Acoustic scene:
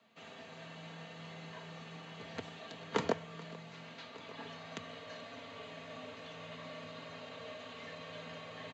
restroom